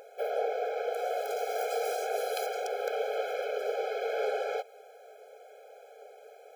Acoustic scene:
subway